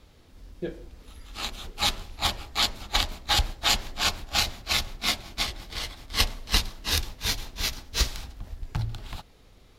Saddler Working Leather
Spot effects recorded in a recreation of a saddle maker's workshop circa 1850. Includes stitching, creasing and cutting leather with the saddler describing the equipment and process in advance. Original recording, no post processing.